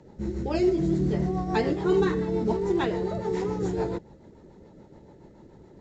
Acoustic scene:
crowded indoor